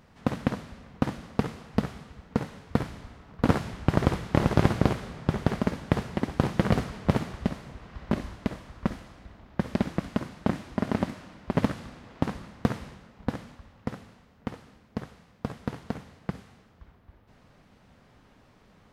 Fireworks in a small valley, over a lake. Many burst of fireworks, and their decay.